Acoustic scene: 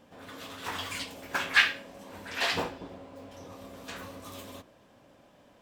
restroom